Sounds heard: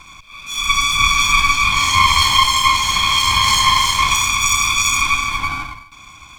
screech